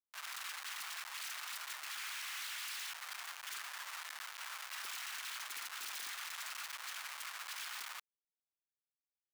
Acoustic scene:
residential area